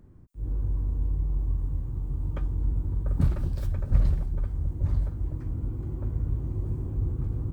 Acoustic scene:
car